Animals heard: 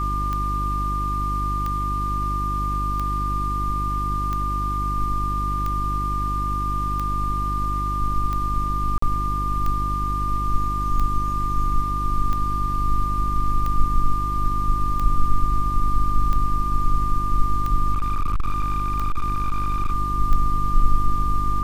Black-and-white Warbler, Black-throated Green Warbler